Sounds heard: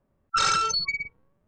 screech